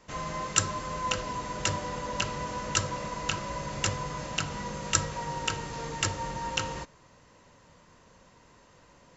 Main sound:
valve